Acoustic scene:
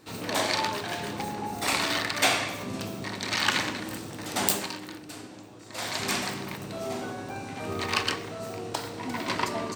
cafe